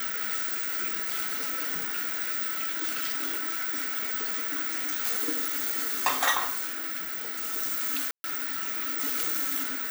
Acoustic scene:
restroom